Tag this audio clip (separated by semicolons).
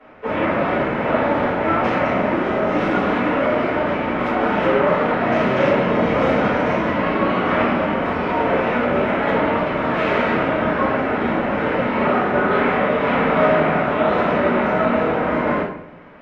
Airport; Ambience; Announcement; Field-Recording; crowd